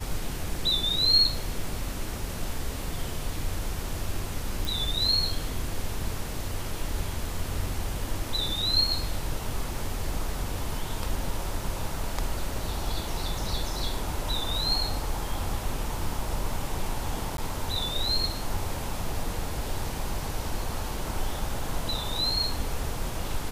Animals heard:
Blue-headed Vireo, Eastern Wood pewee, Ovenbird